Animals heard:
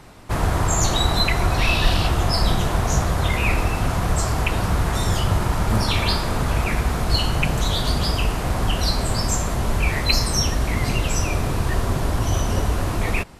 Gray Catbird, Red-winged Blackbird